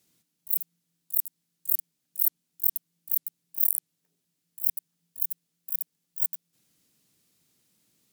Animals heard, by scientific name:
Metrioptera buyssoni